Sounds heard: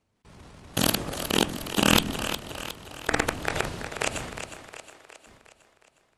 fart